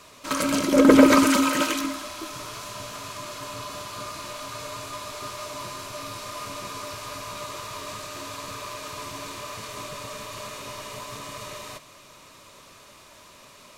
This is a standard toilet flush recorded at the hampton inn in West Jefferson, North Carolina, United States, in May 2010.